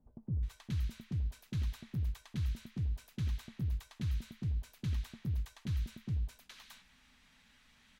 I decided to give you people a trance loop from one of my originals I'm currently making. Drums from a pack of percussion samples an online friend gave me, and put together and isolated in FL Studio 8.0.0